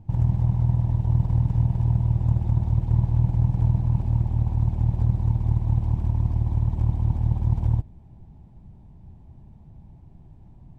MGB In cabin start dive shut off
Recorded using a 1974 MGB sports car. Mic placed on passenger floorboard. Sound of start, idle, accelerating and going through gears, steady state (can be edited and looped for longer scenes) and coast down and shut off. Very throaty sound recorded in-cabin which would be period correct for British cars of that era and useful for in-car scenes behind dialog.